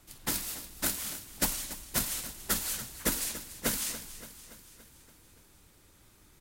Straw Broom Sweeping Hard
Sweeping the floor with a straw classic broom hard
sweep, broom